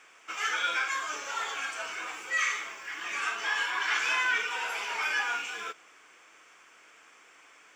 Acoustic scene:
crowded indoor